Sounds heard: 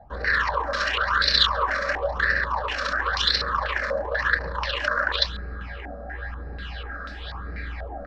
camera, mechanisms